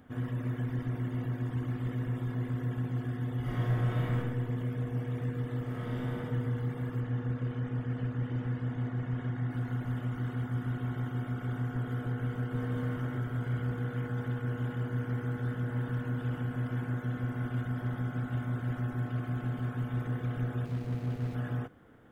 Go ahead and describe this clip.
Running microwave oven
Running a microwave oven.
drone, microwave, run